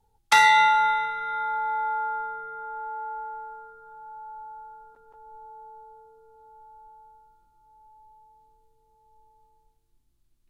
chimes f4 ff 1
Instrument: Orchestral Chimes/Tubular Bells, Chromatic- C3-F4
Note: F, Octave 2
Volume: Fortissimo (FF)
RR Var: 1
Mic Setup: 6 SM-57's: 4 in Decca Tree (side-stereo pair-side), 2 close